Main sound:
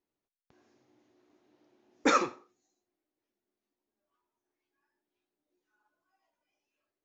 cough